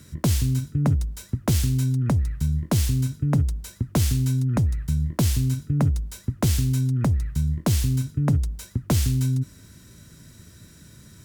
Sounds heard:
bass guitar, guitar, plucked string instrument, musical instrument, music